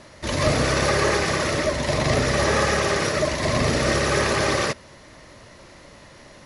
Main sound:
car